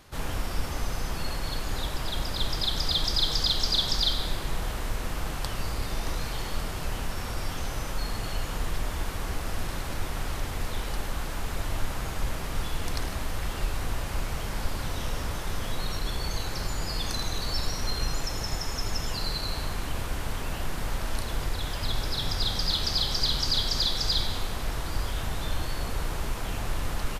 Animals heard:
Black-throated Green Warbler, Blue-headed Vireo, Eastern Wood pewee, Ovenbird, Winter Wren